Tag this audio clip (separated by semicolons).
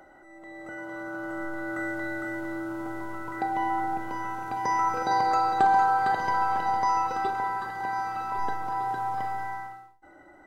harmonics; guitar